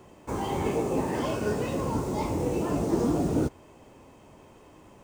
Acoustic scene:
park